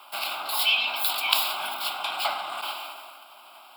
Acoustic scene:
elevator